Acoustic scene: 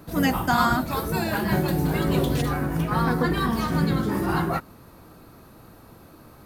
crowded indoor